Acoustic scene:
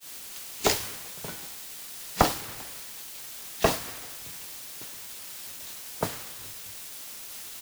kitchen